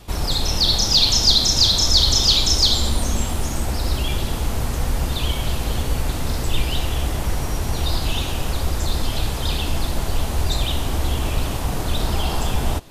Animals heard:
Blackburnian Warbler, Ovenbird, Red-eyed Vireo